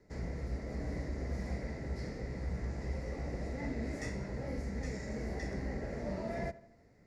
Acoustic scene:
crowded indoor